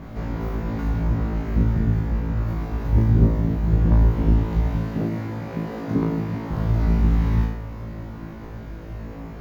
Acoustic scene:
street